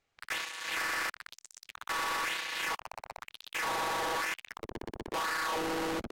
A truly horrible collection of spitting growling electronic noises. Part of my Electronica pack.
120bpm, drum, electro, electronic, electronica, music, noise, percussion, processed, rhythmic, synth